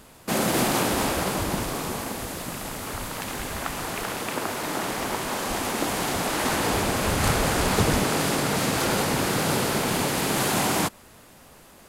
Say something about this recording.
San Simeon Beach at Midnight 2
Taken at the Pacific ocean shore.